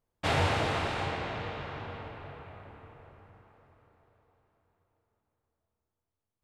Wet Air
action, awesome, budget, cinema, cinematic, deep, design, dope, epic, film, free, hit, horror, impact, low, low-budget, mind-blowing, movie, orchestral, raiser, scary, sound, sub, suspense, swoosh, thrilling, trailer, whoosh